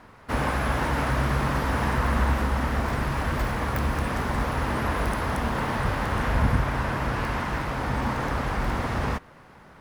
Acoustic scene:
street